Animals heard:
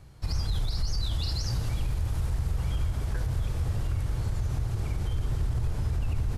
Common Yellowthroat, unidentified bird